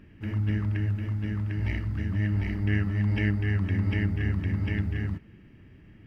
A simple 15 seconds long voice is copied and then added (pasted) ever each 5 seconds until 12 channels are filled and mixtured. From the middle the whole process is reverted i.e. a subtraction each 5 seconds.